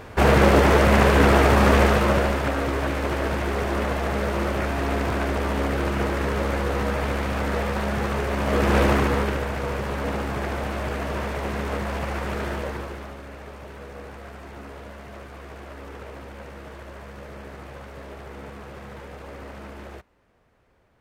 Airplane Sound
A sound of a fan up close sounding like an airplane.